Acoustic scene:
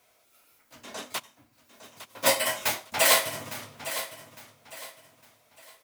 kitchen